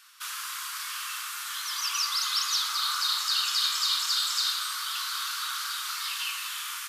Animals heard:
Blackburnian Warbler, Chestnut-sided Warbler, Ovenbird, Red-eyed Vireo